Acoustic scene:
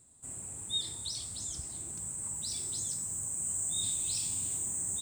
park